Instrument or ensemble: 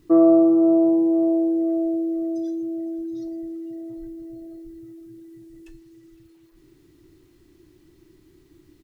strumstick